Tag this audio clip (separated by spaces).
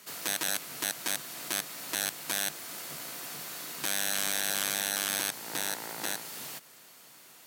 EMF recording sound